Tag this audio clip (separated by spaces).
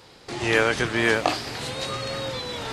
field-recording loop ocean-city